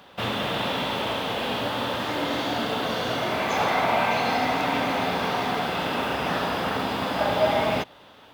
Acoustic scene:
subway station